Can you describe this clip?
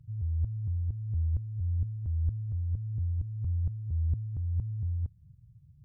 deep smooth bass loop
dark, bass